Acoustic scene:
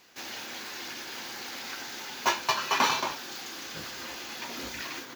kitchen